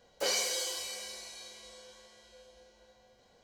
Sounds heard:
crash cymbal, cymbal, percussion, musical instrument, music